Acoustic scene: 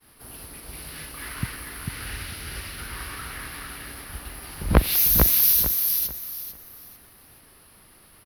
restroom